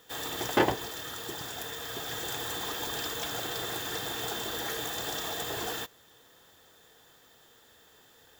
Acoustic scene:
kitchen